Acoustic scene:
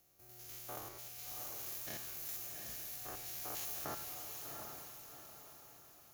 kitchen